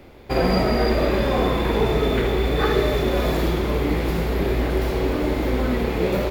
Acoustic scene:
subway station